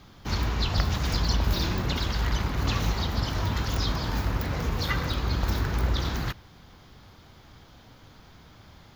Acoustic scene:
park